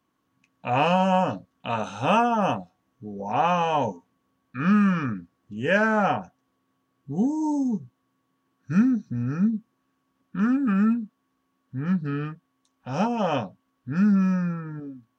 ooh aah
several confirmational ooh's and aah's, male voice
Recorded in my bedroom using a logitech Z270 webcam and audacity software during the 21st of october 2014
aah, ah, oh, ooh, voice, yeah